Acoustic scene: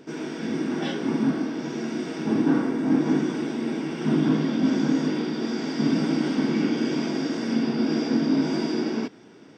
subway